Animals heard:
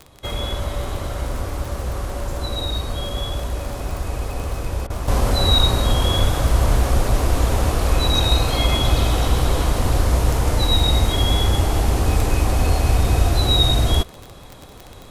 Black-capped Chickadee